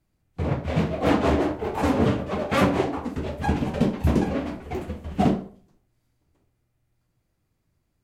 Feet rubbing the bottom of the bathtub making squeaks no water in the tub